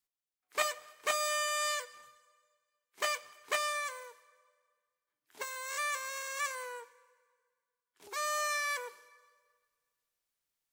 This is several takes in a row of the typical party noise maker.